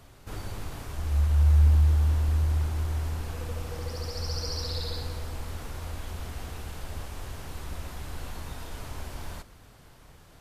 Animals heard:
Pileated Woodpecker, Pine Warbler, Winter Wren